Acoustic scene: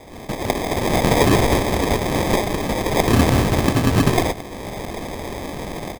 kitchen